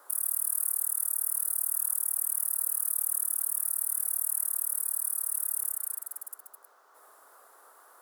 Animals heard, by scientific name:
Bradyporus dasypus